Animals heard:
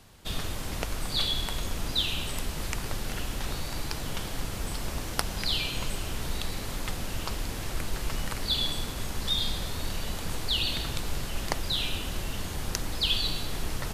Blue-headed Vireo, Hermit Thrush